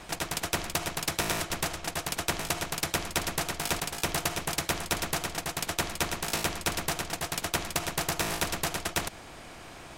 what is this
StaplerAmen160bpm lol(by yewbic).REMIX 01
REMIX : StaplerAmen160bpm_lol by yewbic with VST SLICEX + reverb FL studio
beat, loop